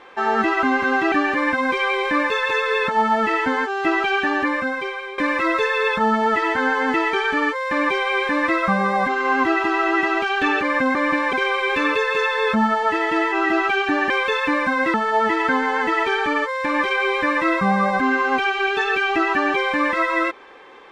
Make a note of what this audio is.
Pixel Cyber Forest Melody Loop version 01
Adventure in pixel cyber forest or anything related.
Thank you for the effort.
2d, adventure, chiptune, loop, loopable, melody, music, Netherlands, pixel